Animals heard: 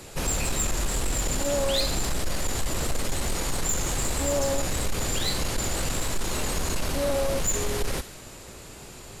Azara's Spinetail, Scrub Tanager, unidentified bird